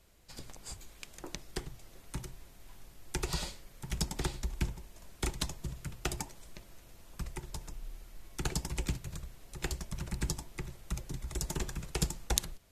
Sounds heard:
keyboard typing